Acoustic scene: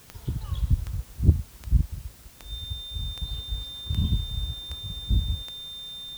park